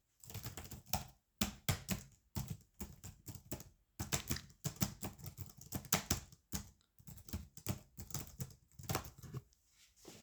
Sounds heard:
keyboard typing